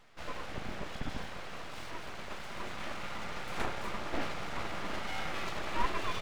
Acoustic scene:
subway